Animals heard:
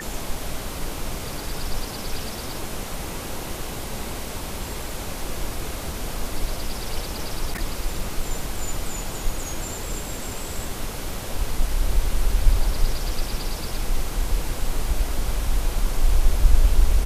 Dark-eyed Junco, Golden-crowned Kinglet